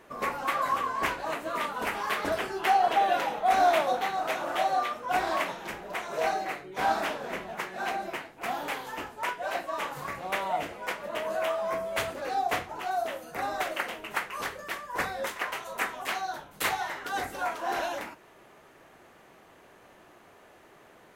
improvised flamenco party ('juerga') in Seville, Spain. Edirol R09 internal mics